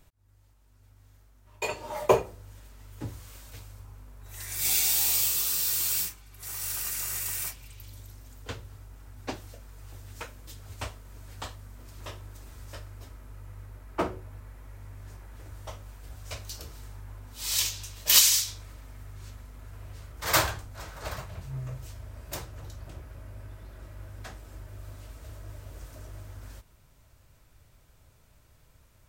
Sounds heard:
cutlery dishes, footsteps, running water, window open close